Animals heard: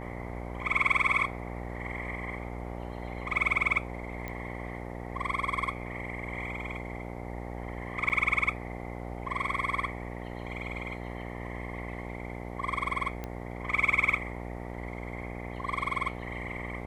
American Robin